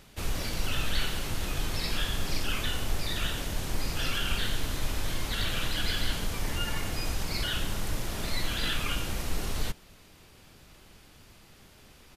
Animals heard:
Red-eyed Vireo, Wood Thrush